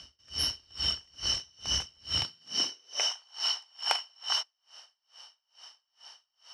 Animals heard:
White-eared Ground-Sparrow